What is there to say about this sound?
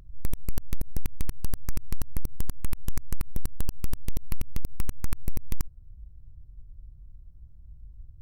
Click Dance 60
So when I launched Audacity within Gentoo Linux, a strange ground loop occurred. However, adjusting the volume settings within alsamixer caused the ground loop to become different per volume settings. The higher the volume, the less noise is produced; the lower the volume, the more noise is produced.
Have fun, y'all!
sound, effect, ground-loop, soundeffect, electronic, sfx, sci-fi, click, lo-fi, strange, future, dance, digital, abstract, glitch, loop, electric, noise, weird, fx, freaky